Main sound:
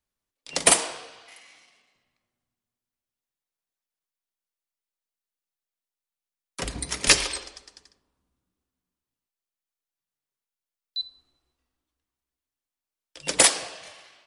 beep or bleep